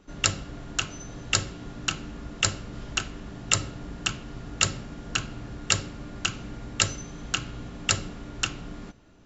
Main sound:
valve